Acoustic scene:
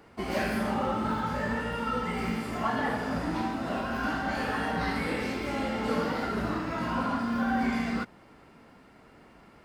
cafe